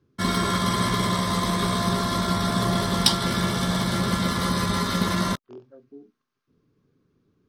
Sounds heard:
coffee machine